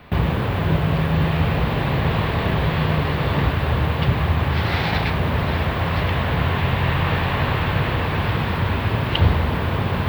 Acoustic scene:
residential area